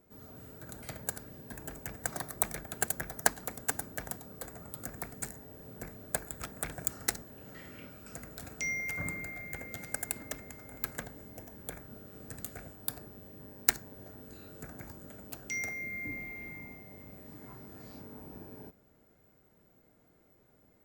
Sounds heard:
keyboard typing, phone ringing